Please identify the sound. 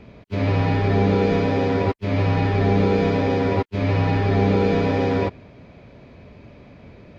Drive on lawnmower reverse more robotic
Sound recording of a ride-on-lawnmower that has been processed to give it a sound-design quality.